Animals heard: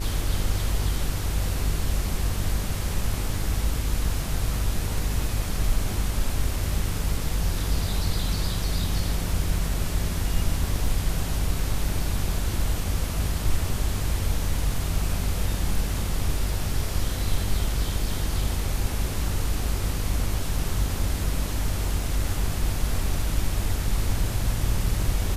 Ovenbird